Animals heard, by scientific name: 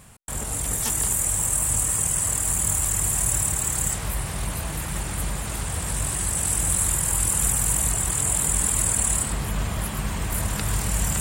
Tettigonia cantans